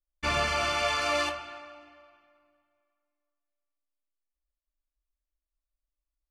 Just a dramatic stinger sound. Made mostly with the Megalovania soundfont lol.